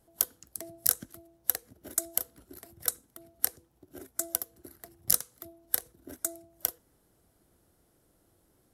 Mogalyn Sequencer Rebuilt
Plucked sounds from a Mogalyn sequencer.
instrument, pluck, recorded